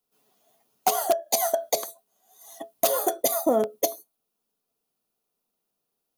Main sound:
cough